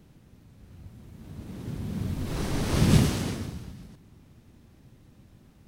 meteor fly-by 1
Microphone Used: Tascam DR07-MKII
DAW Used: Audacity & Reaper
Objects Used: Used breathing gently into microphone alongside a few whistles with the rustle of tin foil, paper and cling film and brown noise. Pitch slide was added alongside an envelope to create the fly-over effect.
flyby, meteor, Fly-by, woosh, fire, falling